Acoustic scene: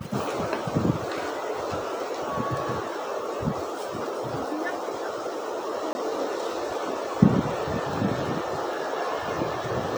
residential area